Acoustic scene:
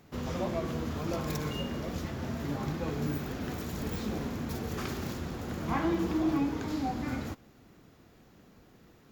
subway station